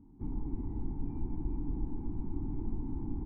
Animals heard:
Hermit Thrush, Ovenbird, Red-eyed Vireo